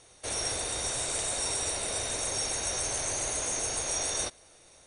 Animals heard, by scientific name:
Boana albomarginata